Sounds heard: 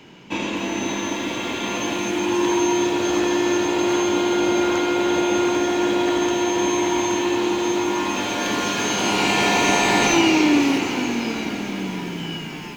vacuum cleaner